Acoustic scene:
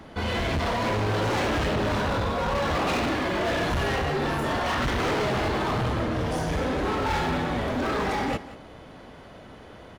crowded indoor